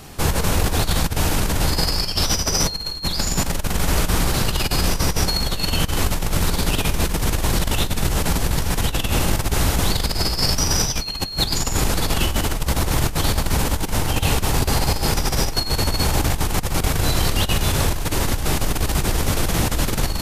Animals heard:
Black-throated Green Warbler, Red-eyed Vireo